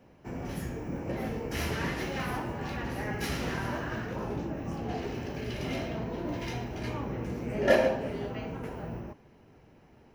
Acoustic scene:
cafe